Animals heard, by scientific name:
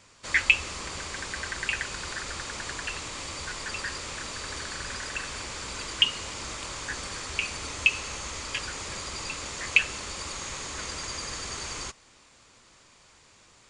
Boana bischoffi, Sphaenorhynchus surdus